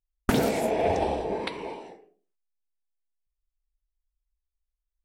Shadow Spell Dark Magic
dark, evil, magic, magical, magician, rpg, shadow, skill, spell, witch, wizard